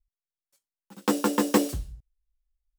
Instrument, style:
drum kit, afrocuban